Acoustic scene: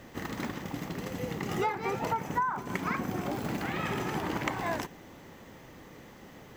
park